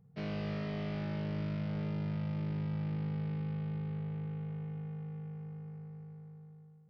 G#2 Power Chord Open